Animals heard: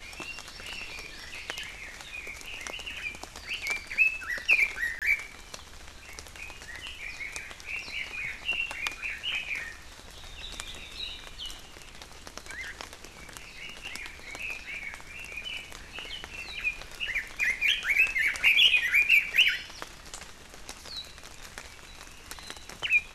Hawaii Amakihi, Red-billed Leiothrix